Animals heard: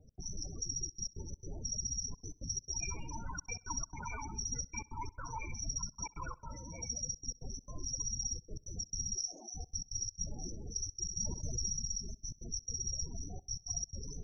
Amazonian Grosbeak, Buff-breasted Wren, Russet-backed Oropendola, Screaming Piha, Thrush-like Wren, unidentified bird